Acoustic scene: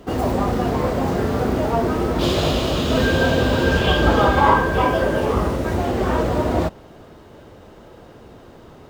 subway station